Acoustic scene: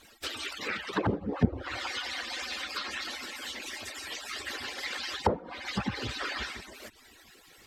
restroom